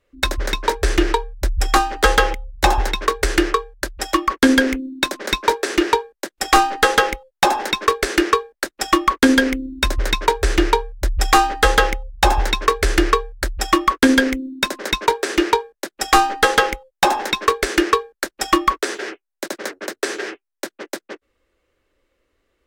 Beat35 (100bpm)
100 bpm of various sounds made into a rythm using Ableton live.
Part of the Beataholic pack.
percussion-loop, drum-loop, rubbish, fraendi, lalli, funky, groovy, rhythm, quantized, bottle, container, percs, larus, beat, gudmundsson, garbage, iceland, 100bpm